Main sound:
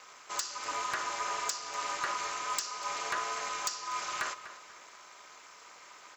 valve